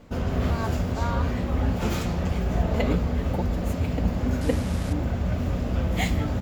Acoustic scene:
restaurant